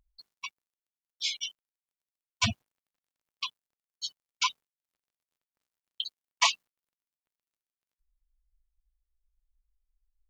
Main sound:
laughter